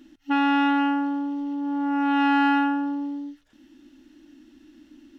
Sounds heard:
wind instrument and woodwind instrument, musical instrument, music